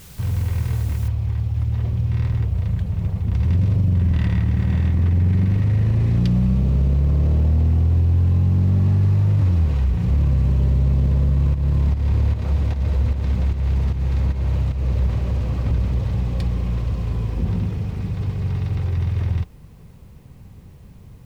Car start and drive interior vintage MG convertable
Vintage 1970's MG convertible